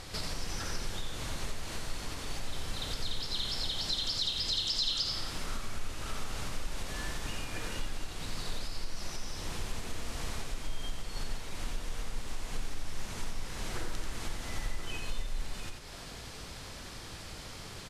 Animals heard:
American Crow, Hermit Thrush, Northern Parula, Ovenbird, Yellow-rumped Warbler